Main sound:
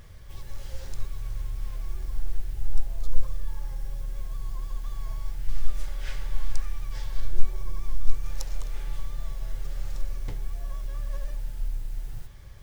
mosquito